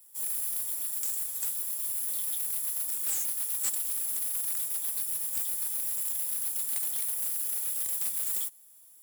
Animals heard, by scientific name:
Leptophyes punctatissima